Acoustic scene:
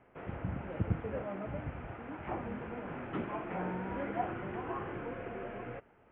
subway